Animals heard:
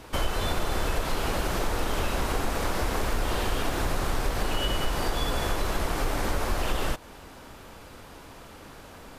Hermit Thrush, Red-eyed Vireo